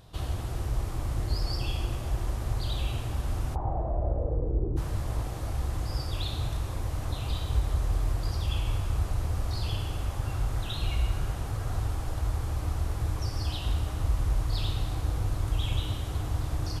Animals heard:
Red-eyed Vireo